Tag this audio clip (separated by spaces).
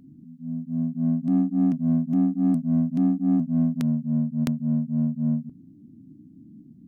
noise waves